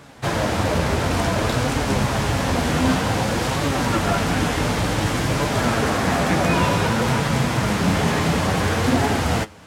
Square, Piazza, Plaza with few people - Stereo Ambience
A wide square in front of a church with only a few people, almost no traffic noise, summer in the city
ambiance, ambience, ambient, atmo, atmos, atmosphere, background, background-sound, field-recording, stereo